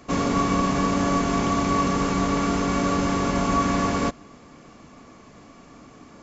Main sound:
pump